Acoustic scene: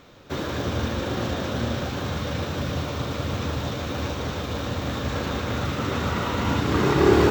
residential area